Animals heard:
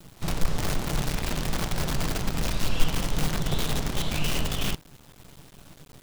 Red-eyed Vireo, Scarlet Tanager